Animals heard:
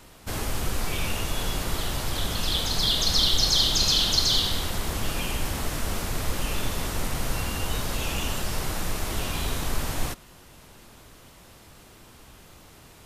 American Redstart, Hermit Thrush, Ovenbird, Red-eyed Vireo